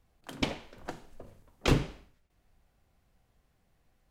Open and Slam VW Passat Door
This is a VW Passat door being opened and slammed. Recorded inside a garage (6 x 6 meters). There is quite a bit of natural reverb captured in this sample.
car, car-door, vw-passat, door-slam, field-recording